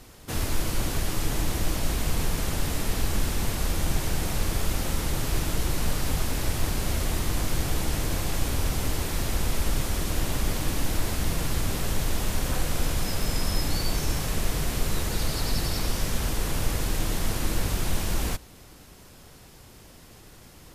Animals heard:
Black-throated Blue Warbler, Black-throated Green Warbler